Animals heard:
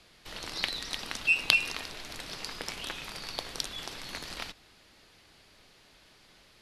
Hawaii Akepa, Iiwi